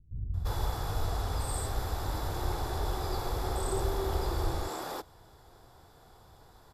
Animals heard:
American Goldfinch, Cedar Waxwing